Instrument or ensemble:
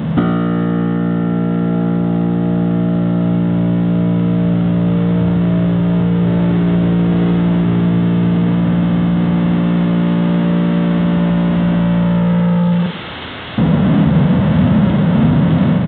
harpsichord